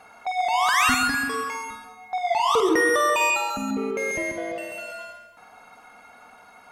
analog synthesizer synth electronic noise electro
analog, electro, electronic, noise, synth, synthesizer